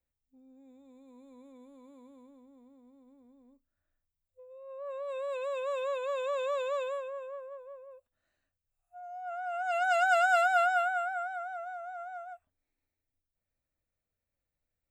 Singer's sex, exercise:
female, long tones